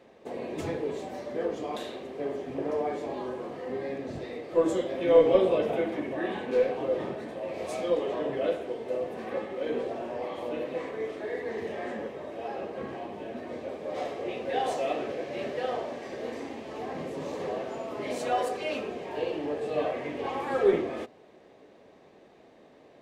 This recording was made at the Lean-To, a small-town bar and grill in Wasco, Oregon. Several people chatter and talk.
Recorded with: Sound Devices 702T, Sanken CS-1e